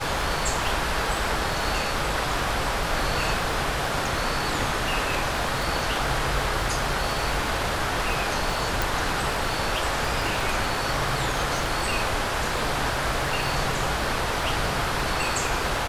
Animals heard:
Rose-throated Becard